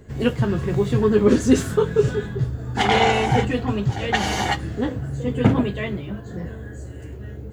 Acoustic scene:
cafe